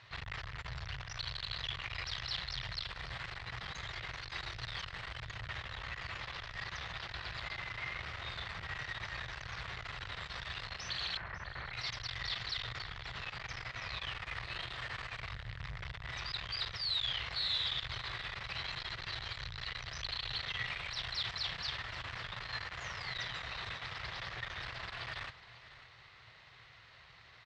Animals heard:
House Wren, Rufous-collared Sparrow